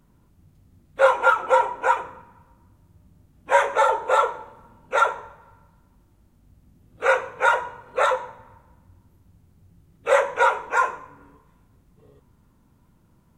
ATMO EXT - Quiet night, dogs are barking
Dogs, Night